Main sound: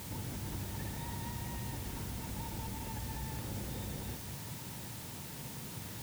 mosquito